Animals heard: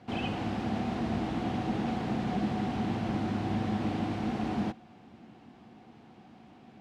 Red-eyed Vireo